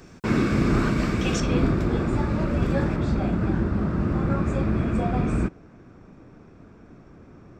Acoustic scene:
subway